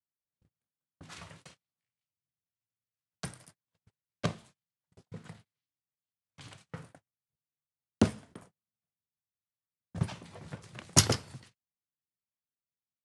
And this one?
Luggage Movement Foley
Handling sounds of a suitcase
suitcase, movement, foley, handling, moving, luggage